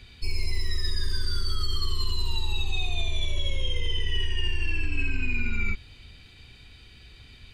Fx Glitch 2
fx, glitch